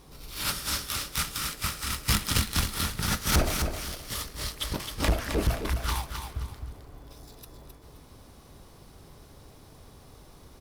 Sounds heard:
domestic sounds and home sounds